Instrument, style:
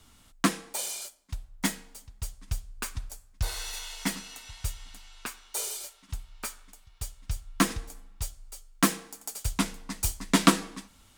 drum kit, funk